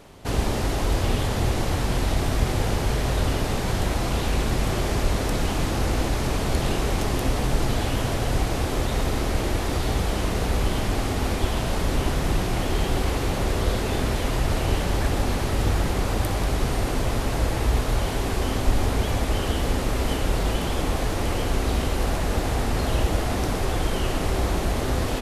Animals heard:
Red-eyed Vireo, Scarlet Tanager